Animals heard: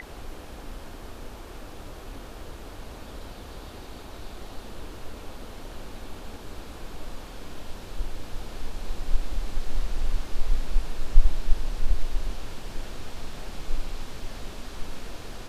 Ovenbird